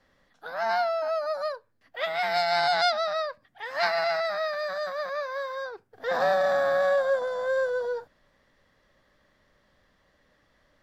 Old Woman Struggling 1
Old Woman Struggling